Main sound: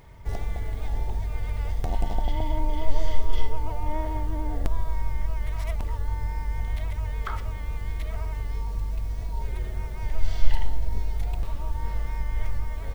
mosquito